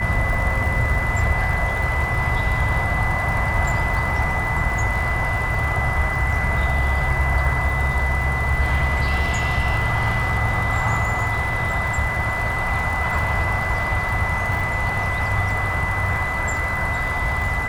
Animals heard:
Tufted Titmouse